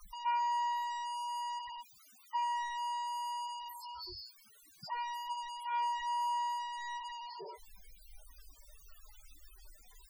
Elevator Sounds - Beeping Sound
Sound of an elevator beep